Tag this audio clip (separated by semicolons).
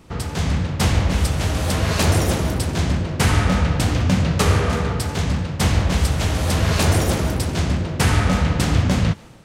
Cinematic; Movie; Action; Drum; Drums; Film; Percussion; Loop; 100bpm; Hollywood